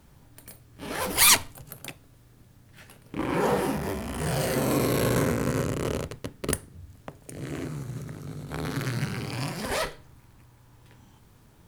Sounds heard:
zipper (clothing), domestic sounds and home sounds